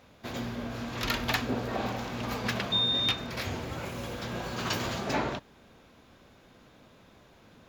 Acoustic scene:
restaurant